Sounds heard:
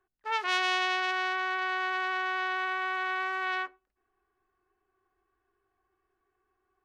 trumpet, brass instrument, musical instrument, music